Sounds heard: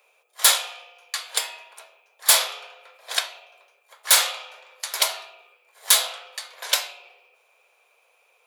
tools